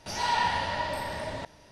Noisy curt sound obtained by dropping the ball into the parquet flooring in a sports hall.
basketball, shout, vocalic, sport, TheSoundMakers, UPF-CS13